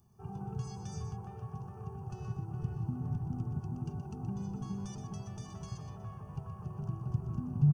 Ділея багато не буває мp3
This is experimental electric-guitar song, with using guitar pedals: delay (to much delay)and overdrive. Made record through guitar rig plugin in Cubase
Echo, Electric, Reverb, atmospheric, chords, cinematic, delay, distorted, distortion, experimental, fuzz, gloomy, guitar, melodic, noise, open-chords, overdrive, power-chord, psychedelic, rock, solo